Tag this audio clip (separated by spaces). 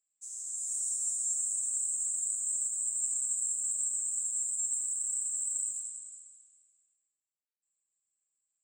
machine reaktor ambient multisample industrial